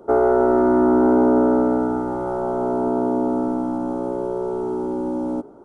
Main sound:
piano